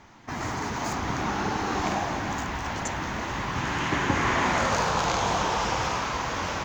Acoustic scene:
street